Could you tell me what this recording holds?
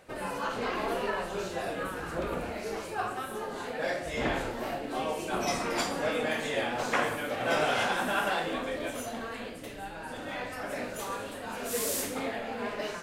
cafe - takk, northern quarter, manchester
Cafe in the northern quarter, Manchester